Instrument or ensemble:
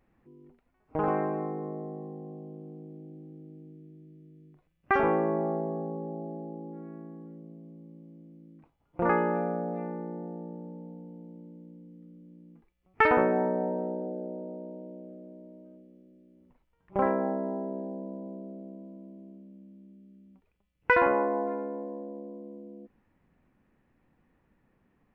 electric guitar